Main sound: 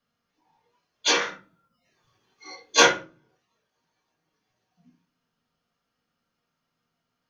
sneeze